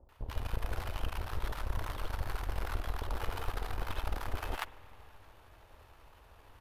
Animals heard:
Red-breasted Nuthatch, Red-eyed Vireo